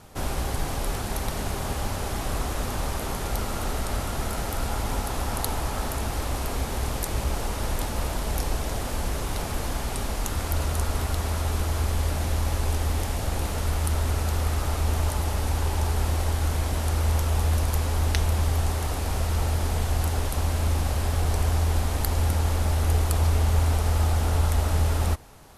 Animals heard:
Canada Goose